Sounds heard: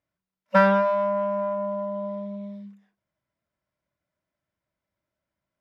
wind instrument and woodwind instrument, musical instrument, music